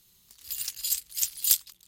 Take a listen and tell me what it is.
Chaves sendo chacoalhadas na mão.
chacoalhando, keys, steel